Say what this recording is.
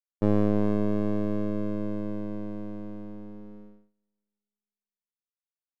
Second octave note.